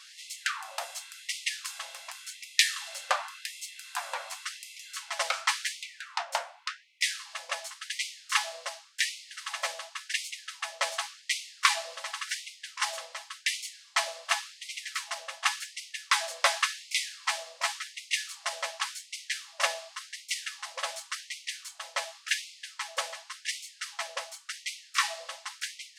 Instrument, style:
drum kit, rock